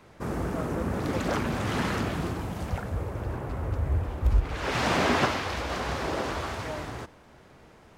Rockaway Beach Gentle Waves
Recording along the rockaway beach coast. Gentle waves rocking against the stone partitions.
beach, Gentle, islet, ocean, rocks, sand, sea, seaside, wave, waves